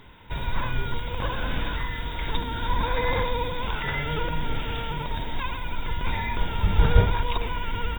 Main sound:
mosquito